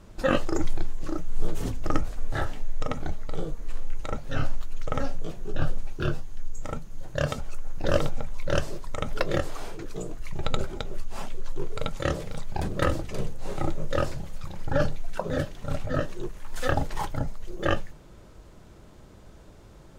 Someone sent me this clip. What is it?
big pigs
pigs recorded on octava
brazil, countryside